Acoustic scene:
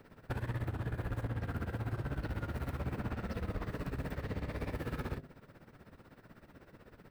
residential area